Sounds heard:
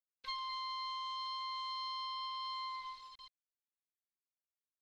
wind instrument and woodwind instrument, musical instrument, music